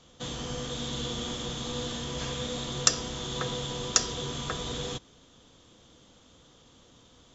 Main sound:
valve